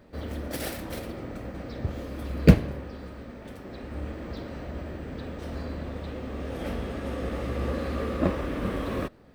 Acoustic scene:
residential area